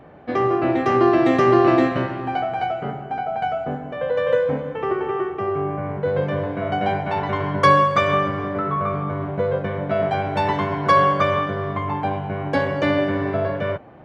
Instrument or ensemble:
solo piano